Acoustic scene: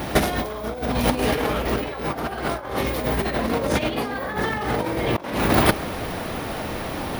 cafe